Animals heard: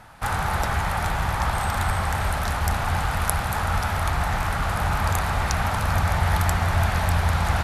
unidentified bird